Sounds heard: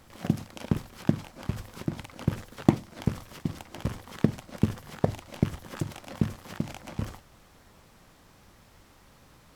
run